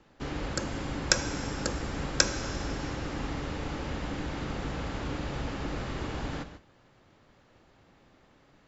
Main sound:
valve